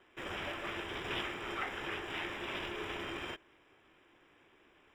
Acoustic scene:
restroom